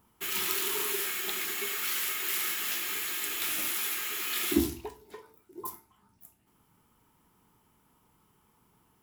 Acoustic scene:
restroom